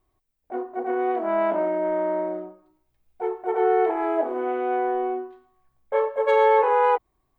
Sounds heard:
brass instrument, musical instrument, music